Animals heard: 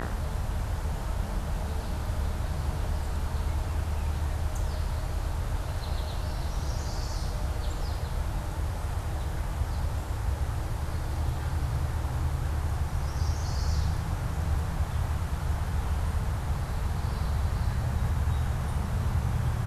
American Goldfinch, Chestnut-sided Warbler